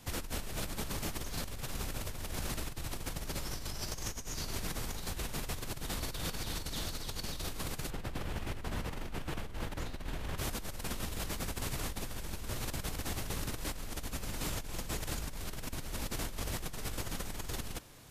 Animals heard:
Blackburnian Warbler, Least Flycatcher, Northern Parula, Ovenbird